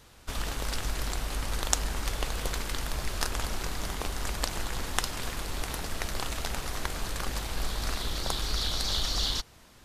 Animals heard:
Ovenbird